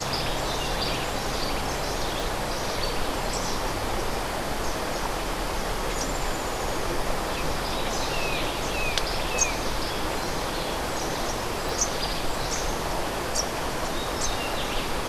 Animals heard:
Brown Jay, Cabanis's Wren